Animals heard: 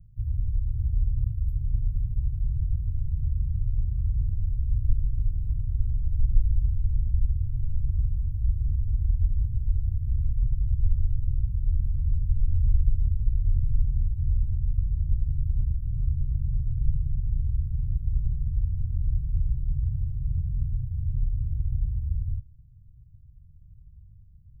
American Goldfinch